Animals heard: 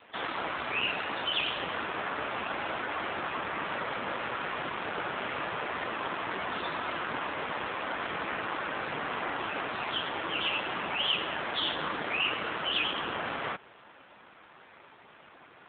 Blue-headed Vireo, Ovenbird, Scarlet Tanager